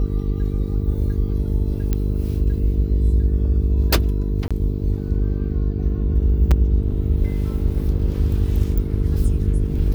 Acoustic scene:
car